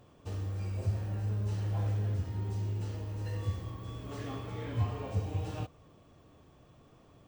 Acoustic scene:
cafe